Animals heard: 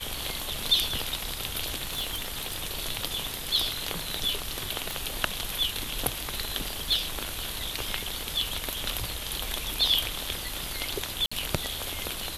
Hawaii Amakihi